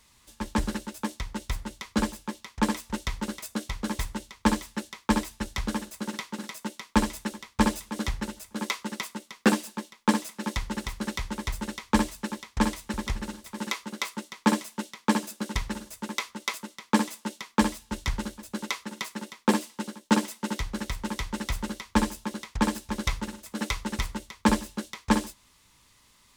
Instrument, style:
drum kit, latin